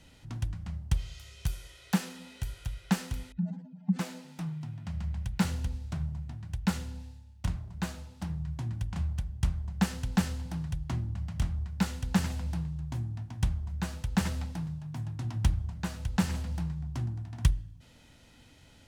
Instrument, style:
drum kit, rock